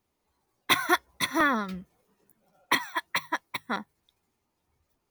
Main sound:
cough